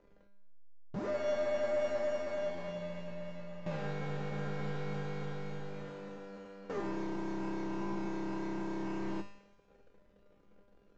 Digital Noise Feedback
A digital noise sound. Synthesized using a free vsti instrument. Can be used for horror/sci-fi movies and other media.
digital, effect, sound, sci-fi, synthesizer, synthetic, noise, feedback